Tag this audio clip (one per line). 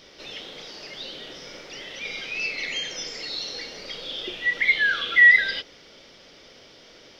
pirol
field-recording
forest
nature
oriole
bird
spring
birdsong